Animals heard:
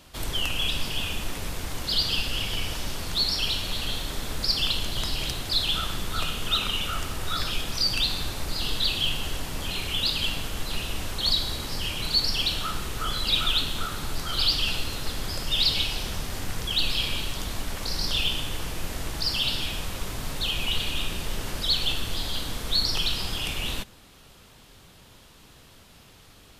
American Crow, Black-throated Blue Warbler, Red-eyed Vireo